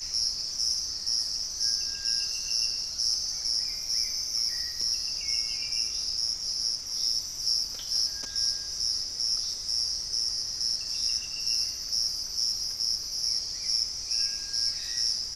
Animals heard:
Black-faced Antthrush, Gray Antbird, Hauxwell's Thrush, Little Tinamou, unidentified bird